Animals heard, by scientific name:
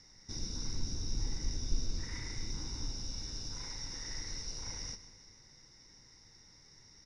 Boana albopunctata